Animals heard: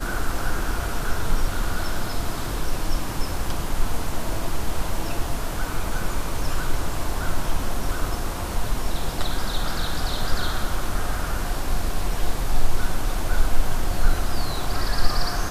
American Crow, Black-throated Blue Warbler, Ovenbird, Unknown Mammal